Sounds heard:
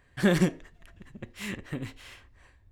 laughter, human voice